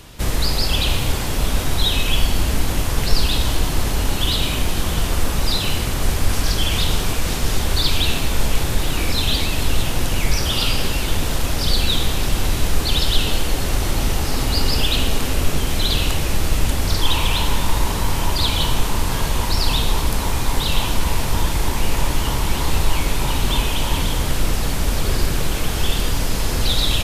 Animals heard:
Red-eyed Vireo, Scarlet Tanager, Yellow-bellied Sapsucker